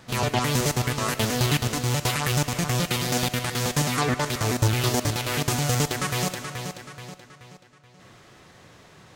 Psy Trance Loop 140 Bpm 06
goa, Loop, Psy, psytrance, Trance